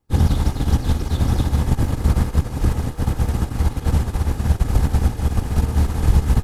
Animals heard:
Ovenbird